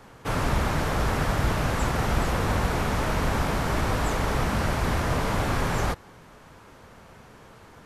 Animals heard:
unidentified bird